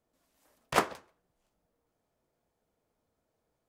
Dropping Books
Dropping, Floor